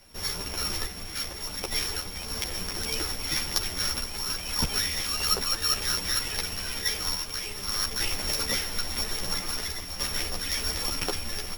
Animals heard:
Erckel's Francolin, Eurasian Skylark, Hawaii Amakihi